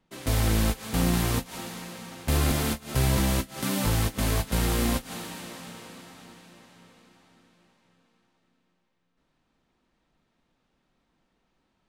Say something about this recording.
INTRO Dance 02
Intro for a song, dance, electro style.
Made with FL Studio, Sytrus VST and more.
trance, dance, techno